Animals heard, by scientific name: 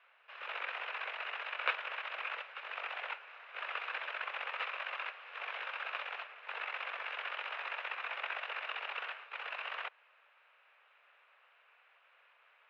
Tettigonia viridissima